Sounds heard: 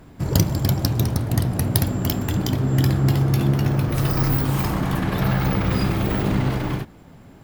motorcycle, motor vehicle (road), vehicle